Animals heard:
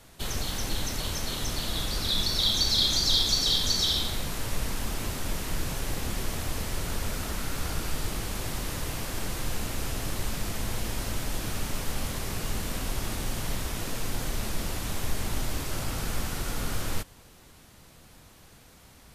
Black-throated Green Warbler, Ovenbird